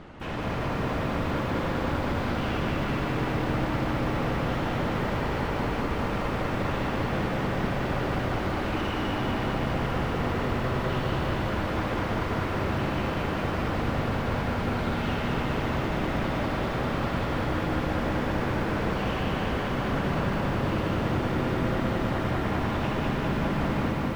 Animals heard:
Ovenbird, Red-eyed Vireo